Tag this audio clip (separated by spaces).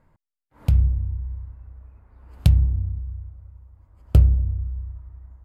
raw-audio field-recording bashing metal bash no-edit hollow hit dark hitting scary foley